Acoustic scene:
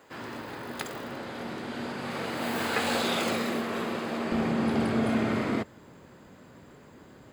street